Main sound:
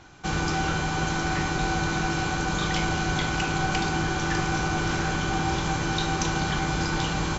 pump